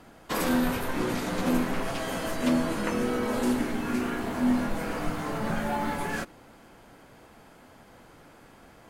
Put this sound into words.
Walking through a games arcade in Margate in late September
arcade, Field-Recording, games, margate, seaside, Stereo